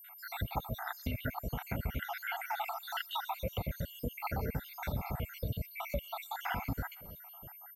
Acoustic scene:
park